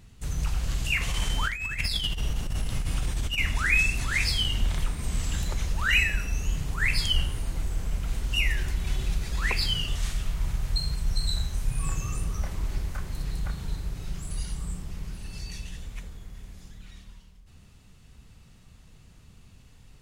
Pajaros Mazunte
I´ve recorded this birds in Mazunte,Oaxaca, México. I´ts a jungle near the beach.
It has been recorded with a M-audio digital recorder in 2011.
birds, field-recording, Rare, jungle